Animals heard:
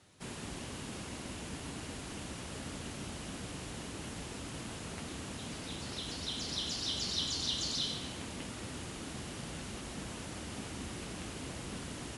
Ovenbird